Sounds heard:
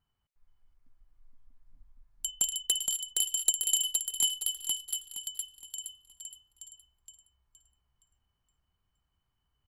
bell